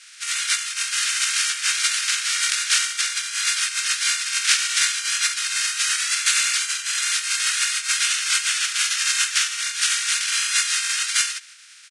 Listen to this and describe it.
Bagpipers playing at an outdoor Irish festival
St-Patricks-Day, Bagpipes, music